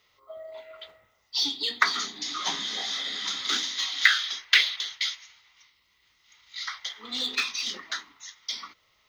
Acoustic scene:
elevator